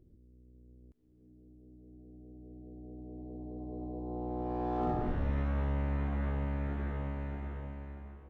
movie logon
This is a short motif typical of the sound heard at
the beginning of any movie when the movie studio's
logo is shown. Made with Audacity's pluck rendering.
cinema, dramatic, logo, movie